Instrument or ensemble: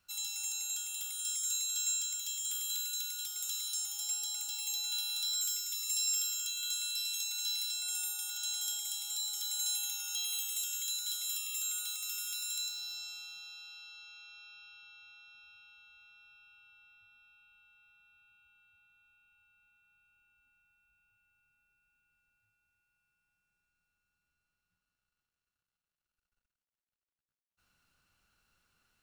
triangles